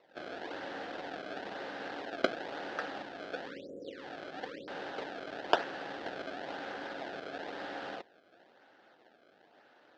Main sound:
valve